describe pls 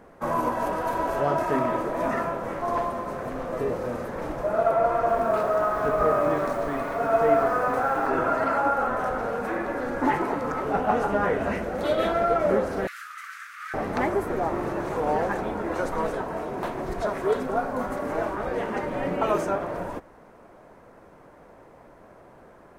An early evening walk through the streets of Khan El Khalili bazaar in Cairo, Egypt.
bazaar, Egypt, Khan, souk, El, Khalili, market, souq, Cairo